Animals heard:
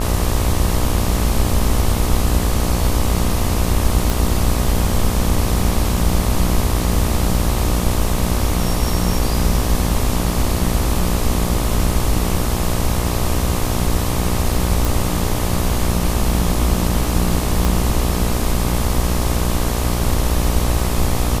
Black-throated Green Warbler